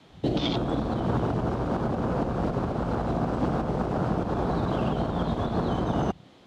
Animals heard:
Black-throated Green Warbler, Purple Finch